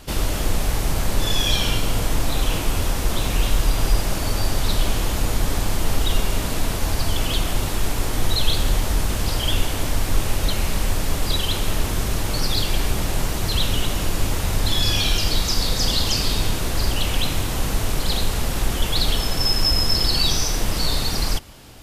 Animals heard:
Black-throated Green Warbler, Blue Jay, Ovenbird, Red-eyed Vireo